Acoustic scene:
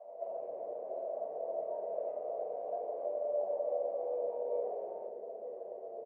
subway